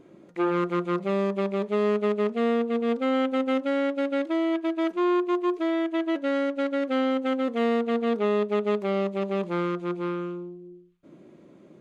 Sax Alto - F minor
Part of the Good-sounds dataset of monophonic instrumental sounds.
instrument::sax_alto
note::F
good-sounds-id::6640
mode::natural minor
neumann-U87, Fminor, scale, good-sounds, sax, alto